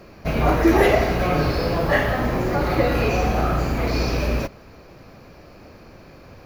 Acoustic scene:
subway station